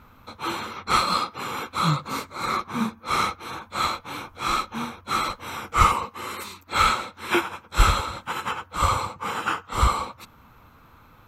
Scared Male Heavy Breathing
A man's scared, arrhythmic breathing; good for horror.
Came here to find the sound of a male's scared breathing, couldn't find one I could use and instead recorded myself. Figured I might as well upload it for anyone else who'd need it for their morally questionable projects too, so enjoy!
afraid, breathe, breathing, frightened, heavy, male, scared